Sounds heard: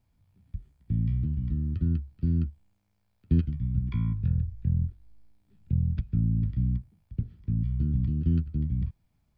bass guitar, guitar, plucked string instrument, musical instrument, music